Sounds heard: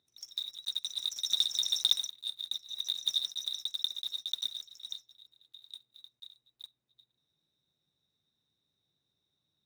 bell